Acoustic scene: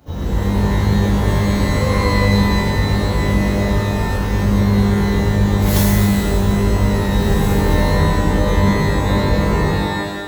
car